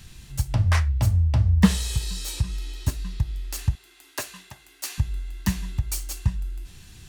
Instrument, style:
drum kit, latin